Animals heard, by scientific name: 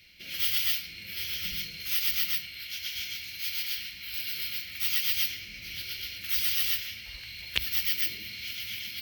Pterophylla camellifolia